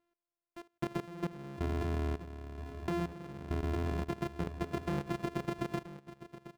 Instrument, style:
drum kit, rock